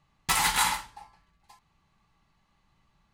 pots and pans banging around in a kitchen
recorded on 10 September 2009 using a Zoom H4 recorder